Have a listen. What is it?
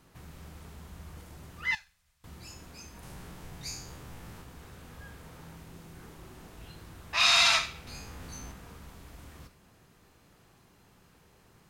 AJR0081 backyard atmos lone cockatoo calling for first half
Recorded in my backyard. A single cockatoo sitting in a tree calling for the first half of the recording, then just background atmos.
ambience, atmos, atmosphere, background-sound, backyard, cockatoo, natural